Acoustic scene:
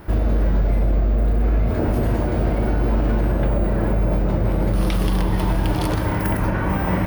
bus